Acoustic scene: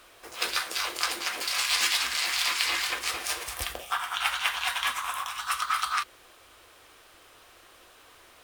restroom